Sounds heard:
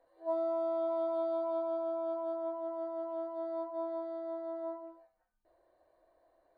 wind instrument and woodwind instrument, musical instrument, music